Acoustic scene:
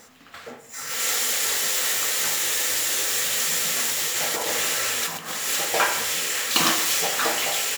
restroom